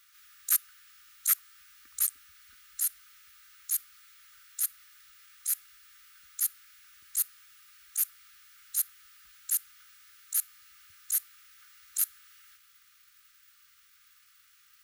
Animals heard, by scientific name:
Eupholidoptera uvarovi